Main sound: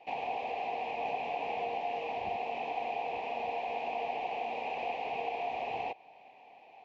fan